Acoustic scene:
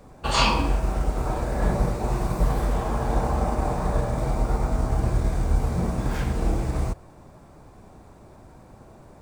elevator